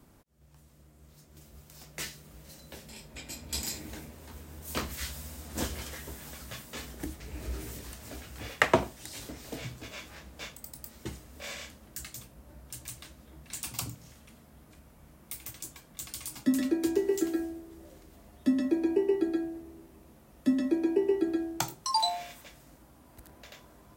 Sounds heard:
cutlery dishes, footsteps, keyboard typing, phone ringing